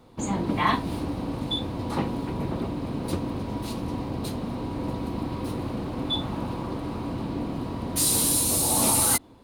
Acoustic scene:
bus